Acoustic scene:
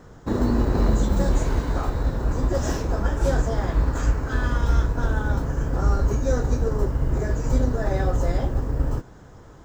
bus